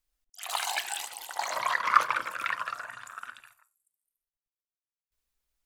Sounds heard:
liquid